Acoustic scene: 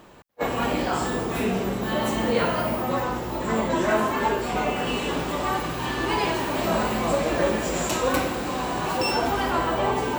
cafe